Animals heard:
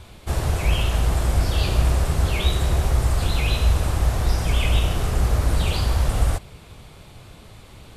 Red-eyed Vireo